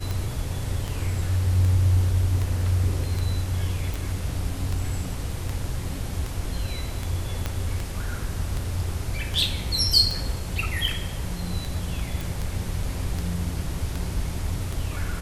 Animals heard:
Black-capped Chickadee, Gray Catbird, Red-bellied Woodpecker